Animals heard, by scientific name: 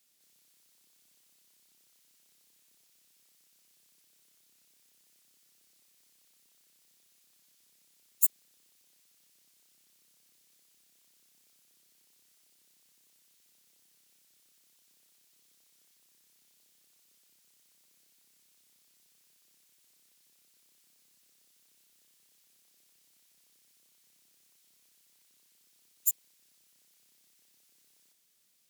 Steropleurus andalusius